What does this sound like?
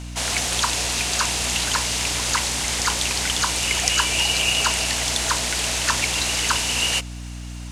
Griffey Park Stream and Birds (noisy)
This recording is a bit noisy because I recorded it at too low a level and the subsequent normalizing of the file brings in a lot of hiss. Besides that, this is another recording at Griffey Park with some sort of animal making a constant sort of clucking noise, birds in the background, one instance of a woodpecker (I think), and the gentle flowing of a brook off to the right. Recorded with my Sony MZ-N707 MD and Sony ECM-MS907 Mic.
nature, brook, ambience, birds